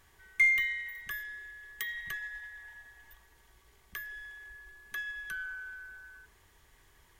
About 40 seconds from the very end of a wind-up music box's cycle, so the notes are quite slow and the gears are at their most audible.